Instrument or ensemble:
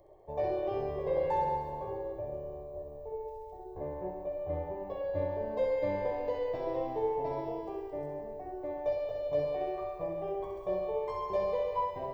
solo piano